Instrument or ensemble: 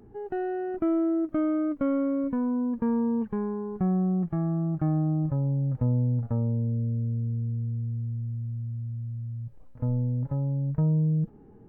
electric guitar